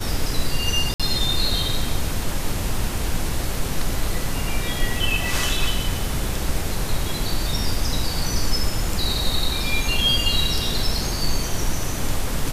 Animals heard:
Hermit Thrush, Winter Wren